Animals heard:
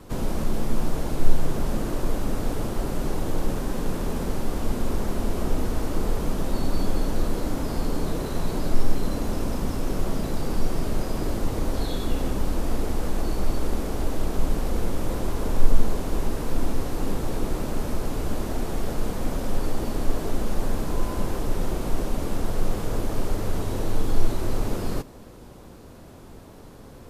Black-throated Green Warbler, Blue-headed Vireo, Winter Wren